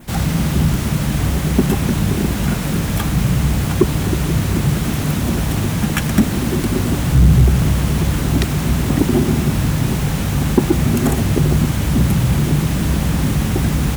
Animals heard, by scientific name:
Odontura glabricauda